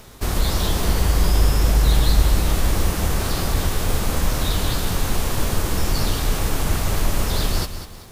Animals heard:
Eastern Wood pewee, Red-eyed Vireo